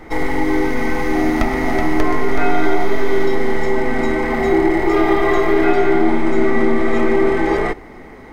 SoundScape One - Mystère
haunted, illbient, thriller